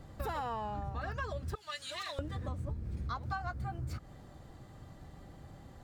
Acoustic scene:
car